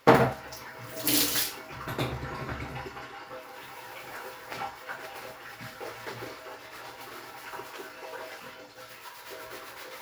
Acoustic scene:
restroom